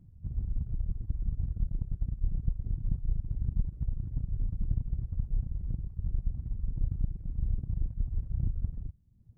Maybe useful for something science fiction, maybe the inside of a space ship or the lower decks of a space station, the engine room …
From my Behringer 2600 synth.
My own patch.
Recorded with Yamaha MG12XUK Mixer.